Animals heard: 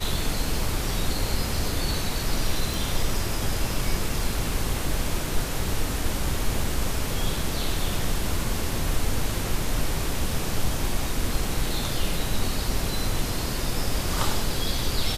Blue-headed Vireo, Ovenbird, Winter Wren